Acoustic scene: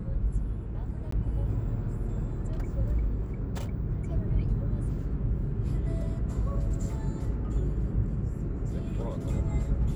car